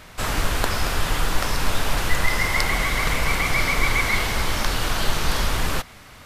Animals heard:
Blackburnian Warbler, Ovenbird, Pileated Woodpecker